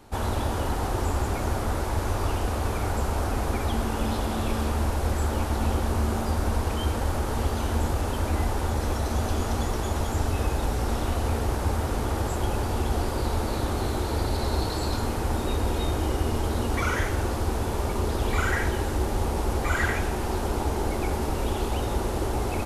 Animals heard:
Red-bellied Woodpecker, Red-winged Blackbird